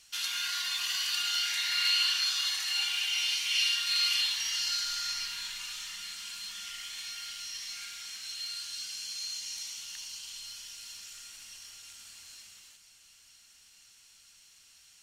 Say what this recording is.
Recorded on the 14th of May, 2007, about three miles east of Rio Vista, California.